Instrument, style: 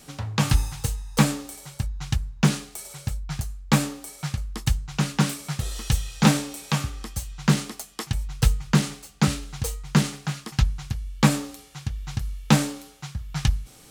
drum kit, rock